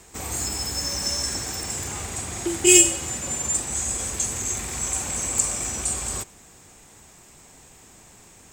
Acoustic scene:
street